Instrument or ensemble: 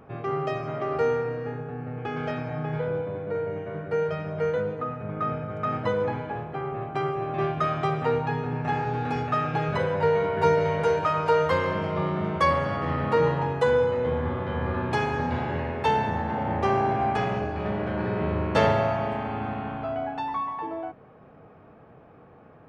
solo piano